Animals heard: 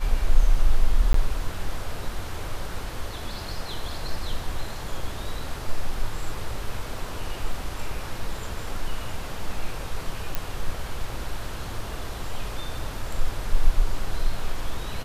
American Robin, Common Yellowthroat, Eastern Wood pewee